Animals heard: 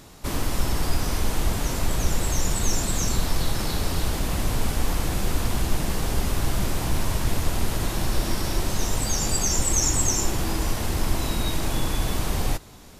Black-and-white Warbler, Black-capped Chickadee, Black-throated Green Warbler, Ovenbird